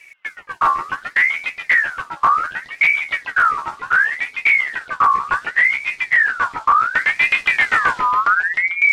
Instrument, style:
drum kit, rock